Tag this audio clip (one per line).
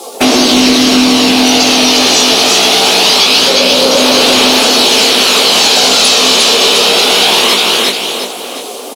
ambient
gallopade
anticopa
field-recording
riot
manifestations
horses